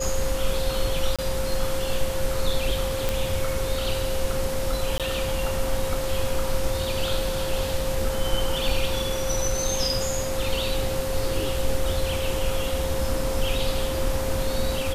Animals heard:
Black-throated Green Warbler, Hermit Thrush, Red-eyed Vireo